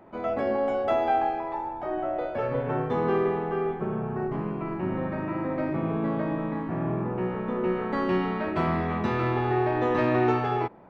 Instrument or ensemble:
solo piano